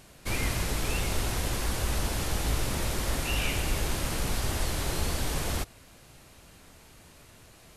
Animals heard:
Great Crested Flycatcher